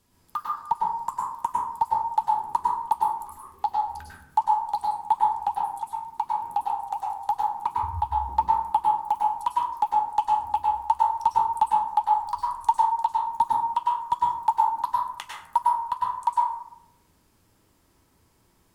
Tap water glass medium drip-20120409-233646
Tap water dripping at medium speed into a glass, from empty to full. Recorded with Tascam DR-40 internal mics Stereo X-Y.
glass, water, drip